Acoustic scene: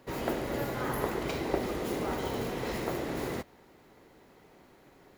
subway station